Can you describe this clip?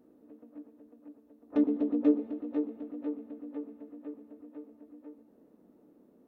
Charvel Guitar ran thru Axe-FX synth patch. Recorded @ 120BPM